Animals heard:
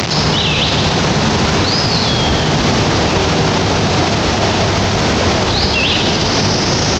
Eastern Wood pewee, Northern Parula, Red-eyed Vireo